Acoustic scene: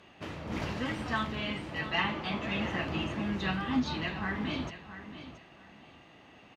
bus